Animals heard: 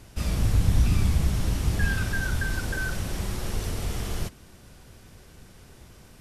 Brown Jay, Long-tailed Manakin